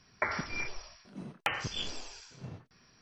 Philip is a medium-sized robot with a melodic noise to his mechanical works. You can hear the crunch of his feet making two steps and the sound of air whooshing through his pneumatic parts. Also suitable as a repeating loop for factory machinery. The sound effect is comprised of original recordings of breaths and banging on different metal surfaces.